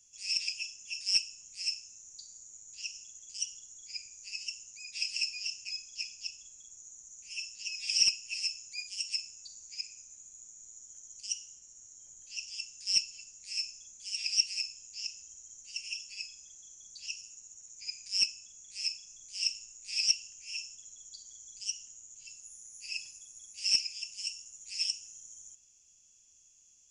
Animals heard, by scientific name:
Dendropsophus minutus, Dendropsophus nanus